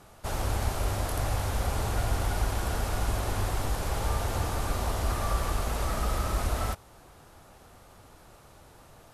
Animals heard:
Canada Goose